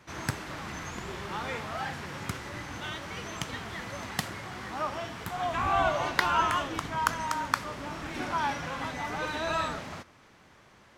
volleyball game in park with squeaky swings south asian voices Montreal, Canada
Montreal, Canada, park, game